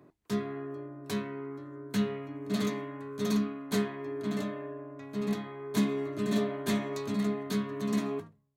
Strum Thump 2
Some parts left over from a Flamenco recording session.